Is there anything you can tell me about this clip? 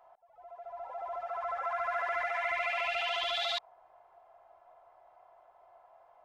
d-von request, A UFO Abducting 02, Remastered
Idk why i didn't make a new version, however here it is!
A UFO abducts someone / something!
If you enjoyed the sound, please STAR, COMMENT, SPREAD THE WORD!🗣 It really helps!
More content Otw!
spaceship, ufo, science, abducting, movie, game, cinematic, outlander, film, scifi, fiction, tv, cutscene, alien